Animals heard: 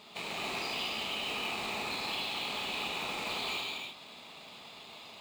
Blackburnian Warbler, Red-eyed Vireo